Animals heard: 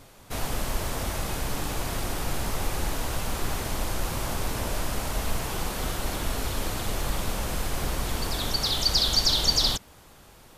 Ovenbird